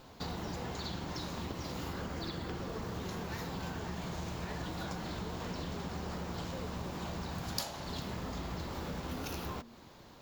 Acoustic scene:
residential area